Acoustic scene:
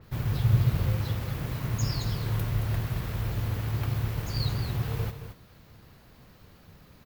park